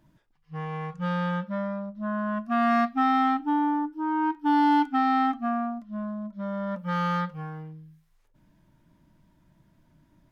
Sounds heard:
wind instrument and woodwind instrument, musical instrument, music